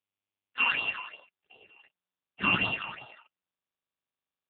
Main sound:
sigh